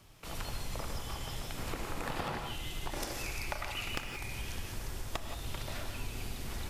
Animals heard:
Rose-breasted Grosbeak, Winter Wren